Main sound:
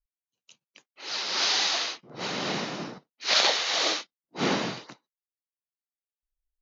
sniff